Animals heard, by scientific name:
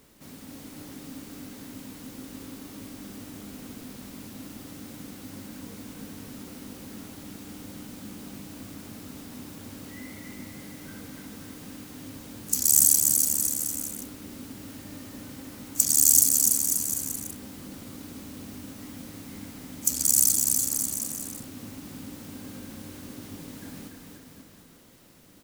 Chorthippus albomarginatus